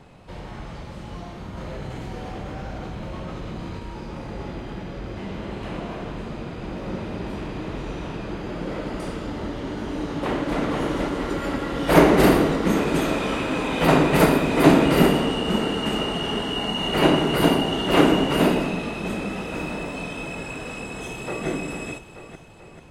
005-NYC subway platform, subway arriving
New-York, Train, Subway, Foley, Field-Recording, Metro, Arrive